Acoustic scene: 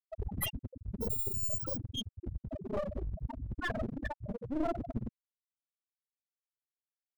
cafe